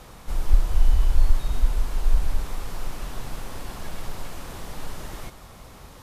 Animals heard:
Hermit Thrush